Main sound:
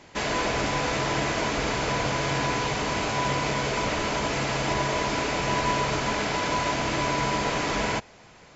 fan